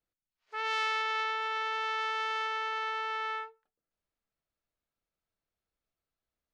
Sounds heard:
trumpet, brass instrument, musical instrument, music